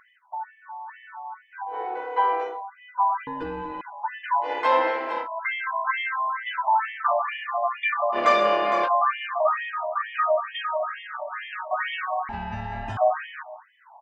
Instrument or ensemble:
solo piano